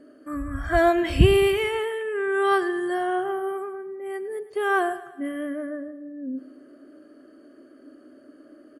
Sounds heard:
female singing, human voice, singing